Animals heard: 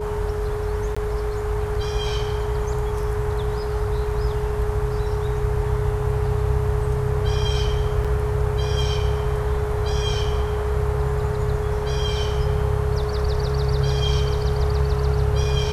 Blue Jay, Swamp Sparrow